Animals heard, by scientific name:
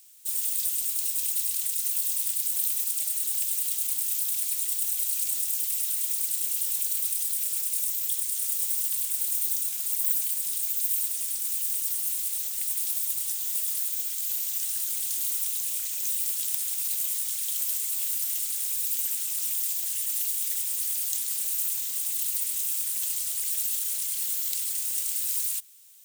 Phaneroptera nana